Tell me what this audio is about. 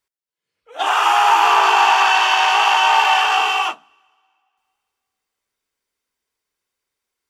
scream 2 men
2 men screaming.Recorded with 2 different microphones (sm 58 and behringer b1) via an MBox giving a typical stereo feel.